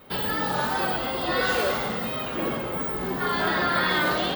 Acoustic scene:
cafe